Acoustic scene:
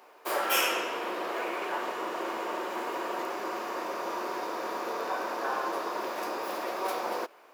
subway